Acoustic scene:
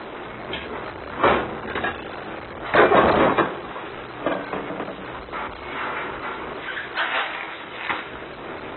kitchen